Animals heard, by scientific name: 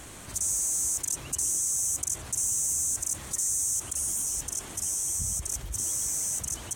Atrapsalta corticina